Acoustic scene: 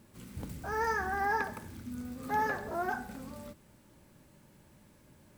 restaurant